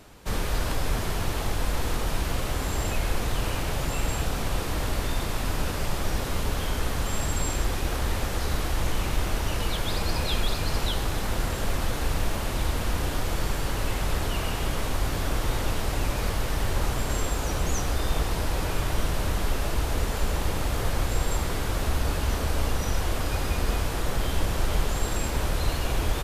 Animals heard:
American Robin, Black-and-white Warbler, Cedar Waxwing, Common Yellowthroat, Eastern Wood pewee